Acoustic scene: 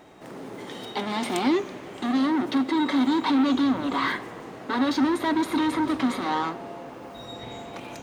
subway station